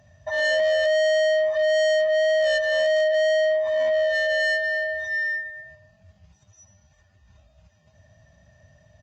Tono Corto agudo 13sec
bohemia glass glasses wine flute violin jangle tinkle clank cling clang clink chink ring
clang, glass, jangle, clink, glasses, cling, wine, flute, bohemia, violin, tinkle, ring, chink, clank